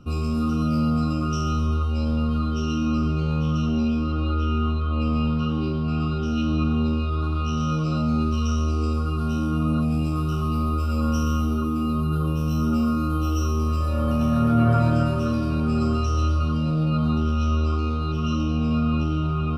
Dark Drone 4
A spooky synth drone for ambience. Long enough to be cut down to a desired length, but simple enough that you could probably find a good looping point if you need it longer.
Ambience, atmosphere, background, bass, cinematic, creepy, dark, deep, digital, dramatic, drone, electronic, horror, melodic, music, musical, sci-fi, sinister, sound, soundtrack, spooky, stab, sting, suspense, synth, synthesized, synthesizer, weird